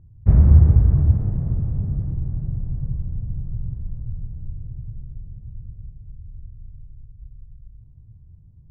Impact Transition
Had a lot of fun with this one. Was up awaiting moderation but decided to make the brass slightly louder before it was approved. Used Kontakt, and Damage with a fair amount of compression on the master chain.
action, cinematic, cue, dramatic, movie, orchestral, scene, strings